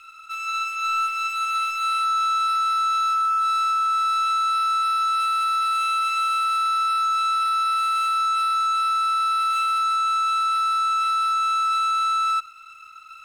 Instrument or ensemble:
baroque soprano recorder